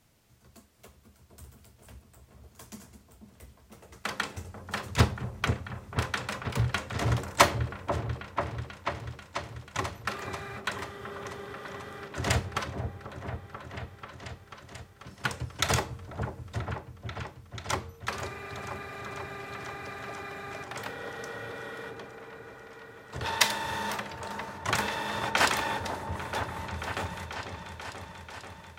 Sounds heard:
keyboard typing